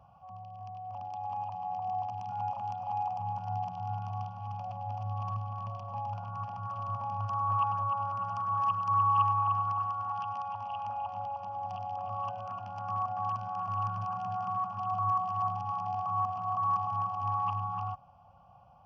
One in a series of strange ambient drones and glitches that once upon a time was a Rhodes piano.